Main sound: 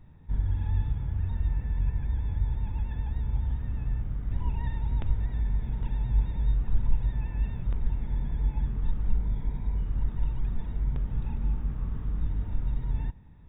mosquito